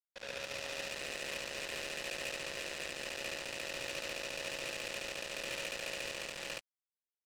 CONTACT MIC BOILING SAUCE 01
Contact mic placed on a pot full of boiling tomato sauce.
contact, liquid, sauce